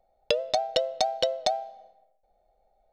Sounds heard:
marimba and xylophone, mallet percussion, percussion, musical instrument, music